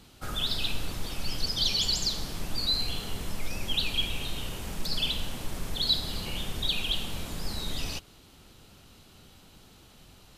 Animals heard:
American Crow, Black-throated Blue Warbler, Chestnut-sided Warbler, Red-eyed Vireo, Rose-breasted Grosbeak